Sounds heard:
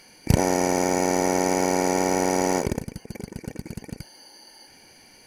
drill, power tool, tools